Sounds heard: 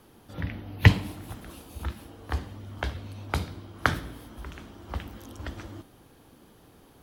footsteps